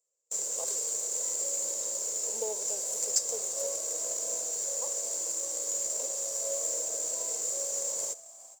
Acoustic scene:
cafe